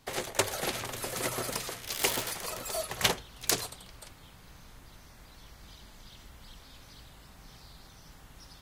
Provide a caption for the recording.
30 Years old Shutter Blinds Sound Effect
We have 30 years old window blinds around the house and I recorded the Up and Down from the outside of the building with my Zoom H6 in 92/24 HD!
windowblind, windowsound, squeezing, open, scary, shutters, pulling, lifting, sliding, blinds, window